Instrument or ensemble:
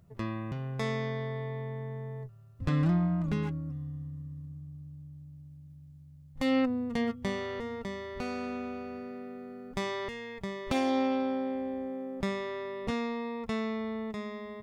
acoustic guitar